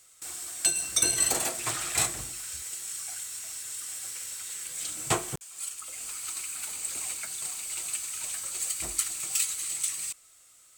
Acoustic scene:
kitchen